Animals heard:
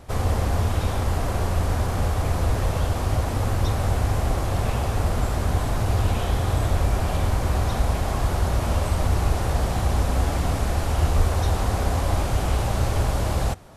Song Sparrow